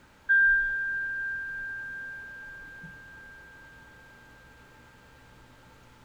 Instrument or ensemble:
tubular glockenspiel